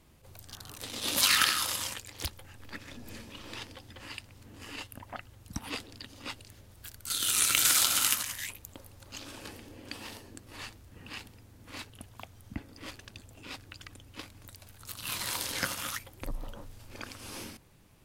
eating watermelon
watermelon, eating